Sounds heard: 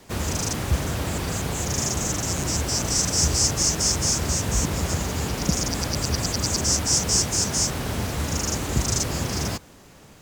insect, wild animals, animal